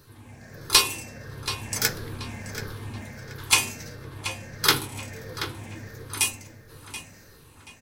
This sound was recorded in the UPF's water fountain at "Tallers" building. It was recorded using a Zoom H2 portable recorder, placing the recorder next to the pedal of the water fountain.
We can hear the sound of hitting and releasing the pedal two times.